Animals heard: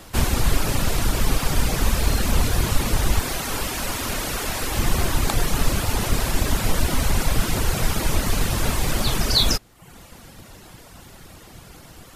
Ovenbird